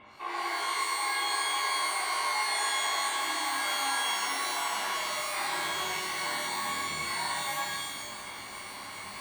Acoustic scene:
subway